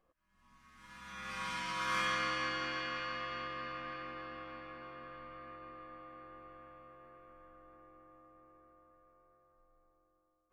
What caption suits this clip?
Bowed cymbal recorded with Rode NT 5 Mics in the Studio. Editing with REAPER.